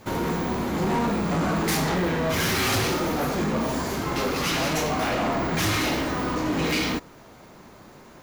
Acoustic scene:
crowded indoor